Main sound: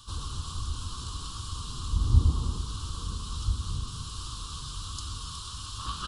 thunder